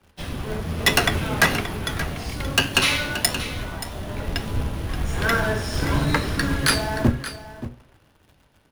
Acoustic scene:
restaurant